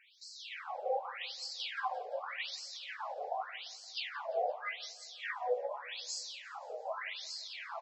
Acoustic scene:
crowded indoor